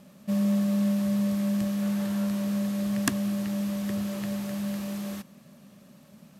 hit and stroke of a Tibetan bell recorded in a basement